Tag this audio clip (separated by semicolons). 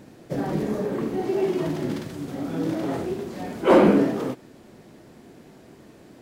conversation; rhubarb; voices; walla